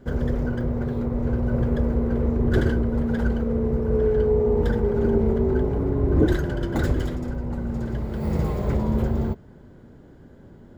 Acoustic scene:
bus